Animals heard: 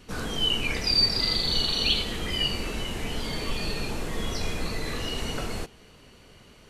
Apapane